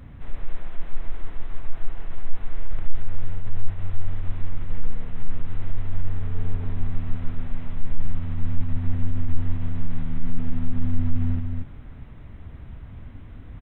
reverse bowl 09 remix
It sounds a little spooky, like something is going to happen. Edited in 1.3.5-beta. I added a little equalization, a little flanger and reversed it.